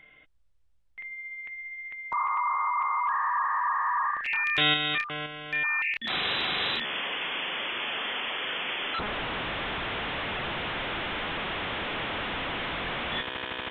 Dial up tones are probably a dime a dozen but they can be unique and make neat sounds for glitch music.
dial, glitch, huh, modem, noise